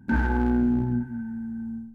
Some Djembe samples distorted